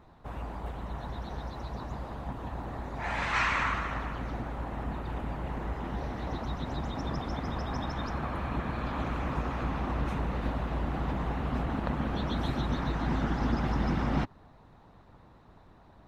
Small Train
Couldn't record too much of it unfortunately, but I got a hiss sound from the train coming down the rail. It was only the front and back part, nothing in between. That's why it's so short. Hope it's ok
Sony Cybershot Camera